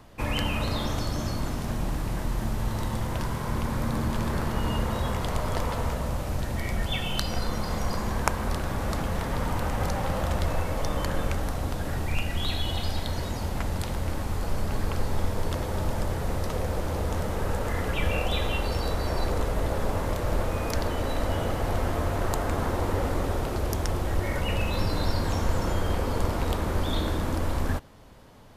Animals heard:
Blue-headed Vireo, Hermit Thrush, Swainson's Thrush, Yellow-rumped Warbler